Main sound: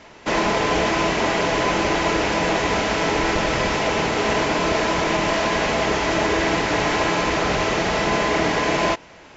fan